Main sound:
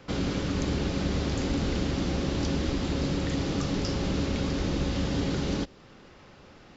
pump